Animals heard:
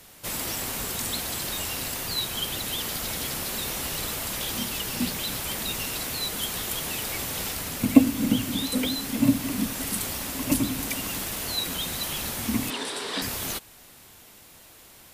Red-backed Scrub-Robin